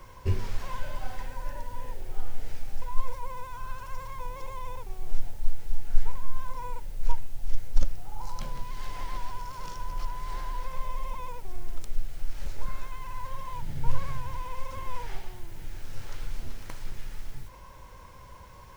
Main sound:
mosquito